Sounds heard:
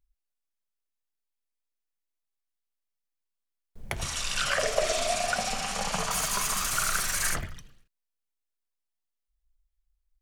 water tap and faucet, domestic sounds and home sounds